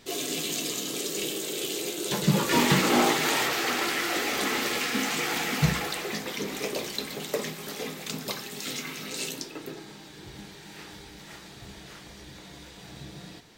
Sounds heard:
running water, toilet flushing